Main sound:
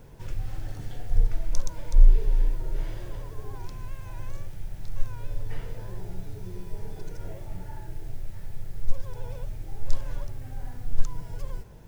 mosquito